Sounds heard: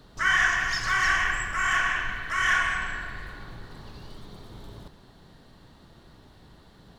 crow, bird, wild animals, animal